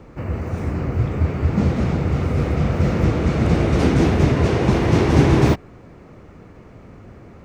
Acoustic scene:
subway station